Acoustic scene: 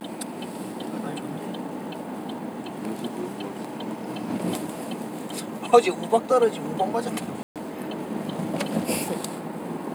car